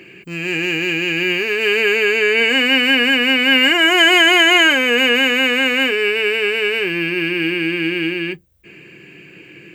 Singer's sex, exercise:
male, arpeggios